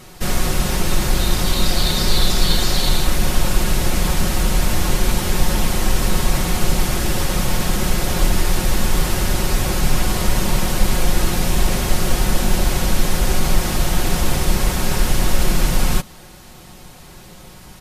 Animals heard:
Ovenbird